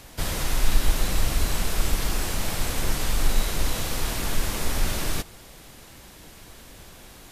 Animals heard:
Golden-crowned Kinglet, Mountain Chickadee